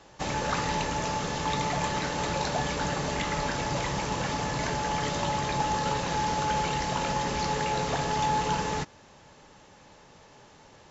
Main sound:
pump